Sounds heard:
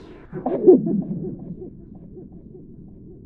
laughter, human voice